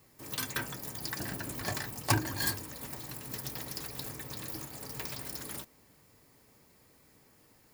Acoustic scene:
kitchen